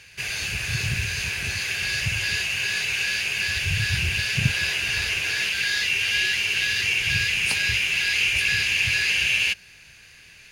Summer Morning
When the air is dry and hot, insects (that I believe are cicadas) chirp loudly from every direction while being too small for anyone to spot. Their sound, to me, is a sign and reminder of the hot, dry air of Australian summer.